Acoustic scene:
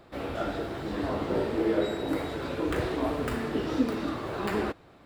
subway station